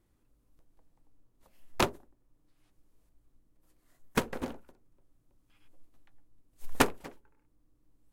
foley Cardboard Box Drop
Dropping cardboard box, different intensity.